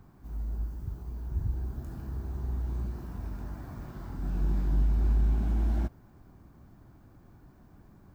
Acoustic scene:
residential area